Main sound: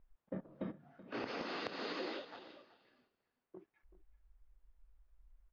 sniff